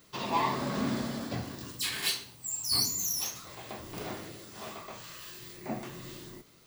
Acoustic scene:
elevator